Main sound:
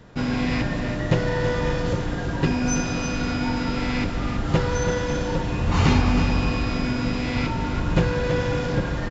slide rail